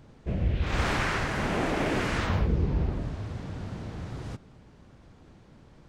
granny start
Created with Granulab from a vocal sound. Messsing with grain start postions. Reminds me of hurricane noises from inside my apartment last year... twice.
granular, noise, synthesis